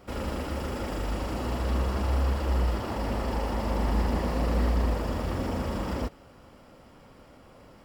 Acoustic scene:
street